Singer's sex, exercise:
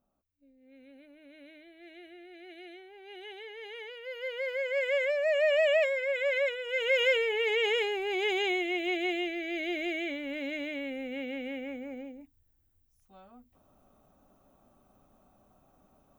female, scales